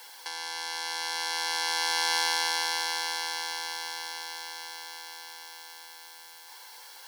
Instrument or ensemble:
clavisynth